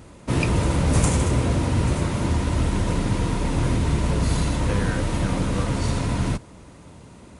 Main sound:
bus